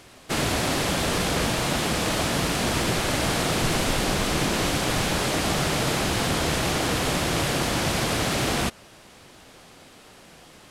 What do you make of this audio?
Big waterfall 2 at Krka falls
A big waterfall at Krka falls.
ambience, falls, field-recording, krka, water, waterfall